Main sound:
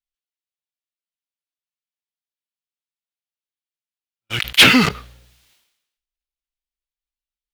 sneeze